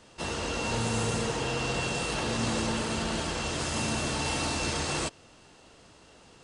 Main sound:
power saw